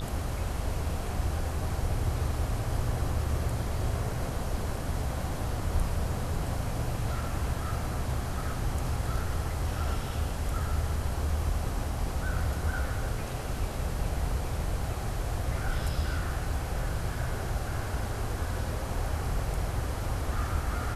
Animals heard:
American Crow